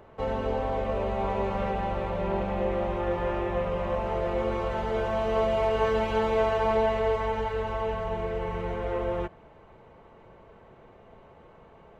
symphony background
A long simple orchestral ambient soundtrack consisting of three distinct parts changing from kind\hopeful to sinister\anxious atmosphere, and then back. You can find it useful as a simplistic cinematic music or as a background soundtrack for a story.
atmosphere, drama, suspense, orchestral, sinister, simple, symphony, film, cinematic, strings, dramatic, soundtrack, movie, background